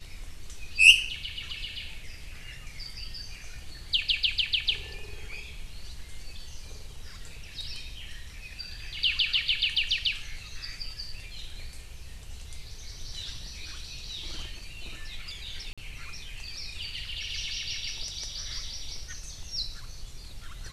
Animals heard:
Apapane, Chinese Hwamei, Hawaii Amakihi, Iiwi, Omao, Warbling White-eye